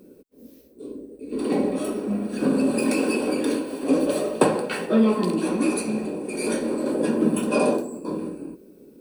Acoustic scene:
elevator